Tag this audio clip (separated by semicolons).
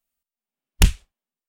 staccato; smack; percussive